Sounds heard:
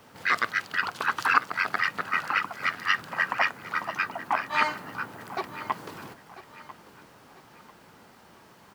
bird, fowl, wild animals, animal, livestock and farm animals and working animals